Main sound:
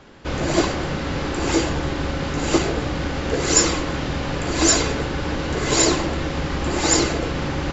slide rail